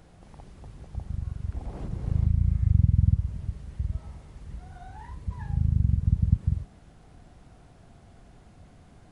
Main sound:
cat meow